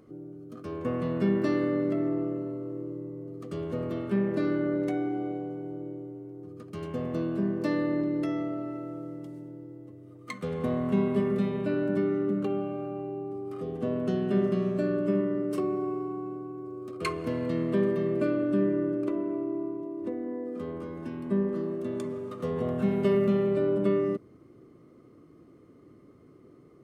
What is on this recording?
Guitar Arpeggios - Star splendor
For my fairytale "Melody and the enchanted voice" I invented this sound to describe the beginning of the night and the stars that light up. It was recorded in a studio in 2010. I was playing on my classical guitar.
acoustic, arpeggios, chord, ethereal, firmament, flageolets, guitar, night, shining, splendor, stars